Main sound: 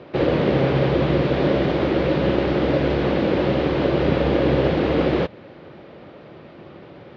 fan